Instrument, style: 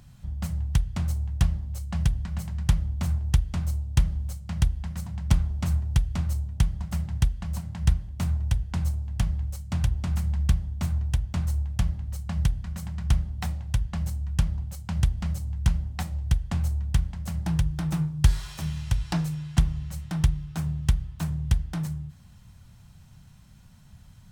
drum kit, jazz